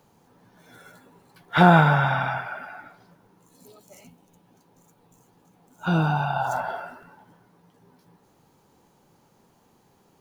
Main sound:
sigh